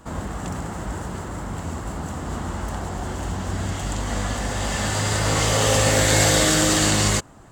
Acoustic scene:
street